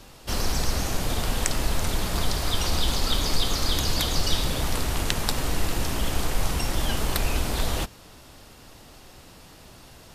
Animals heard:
Black-throated Blue Warbler, Ovenbird, Rose-breasted Grosbeak